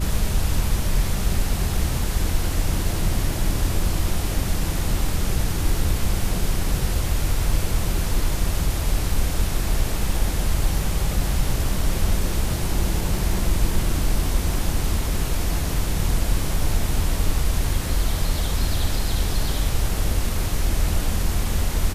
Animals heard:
Ovenbird